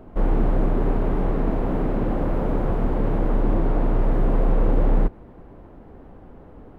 Space ambience: By the sea, atmospheric. Ocean sounds, coast, waves. Recorded and mastered through audio software, no factory samples. Made as an experiment into sound design. Recorded in Ireland.
audio, beach, coast, dunes, field-recording, loop, msfx, ocean, sample, sand, sea, seaside, sea-sound, sfx, shore, water, waves, wind